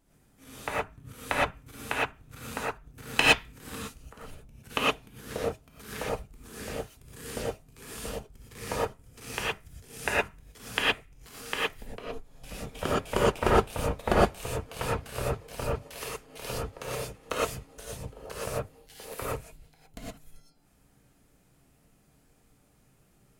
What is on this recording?
Slicing and chopping onions on a wooden board with a stainless steel knife
Recorded with Zoom H4N , unprocessed
board, chop, chopping, cooking, food, kitchen, knife, onion, slice, slicing, vetegales, wood